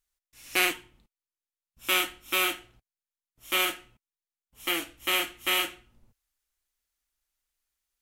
Here is the sound of a plastic duck caller
plastic, funny, hunter, duck, lol, squeaking, animal, quack, bird, toy